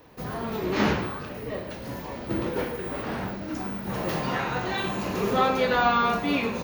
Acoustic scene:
cafe